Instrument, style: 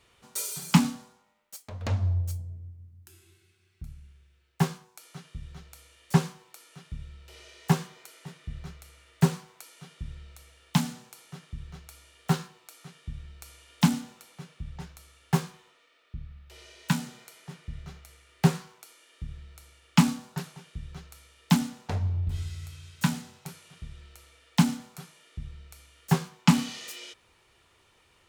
drum kit, country